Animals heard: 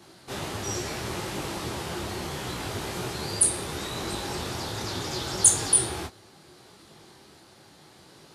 Eastern Wood-Pewee, Ovenbird